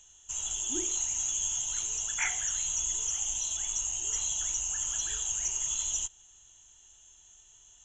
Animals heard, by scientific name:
Boana raniceps, Leptodactylus labyrinthicus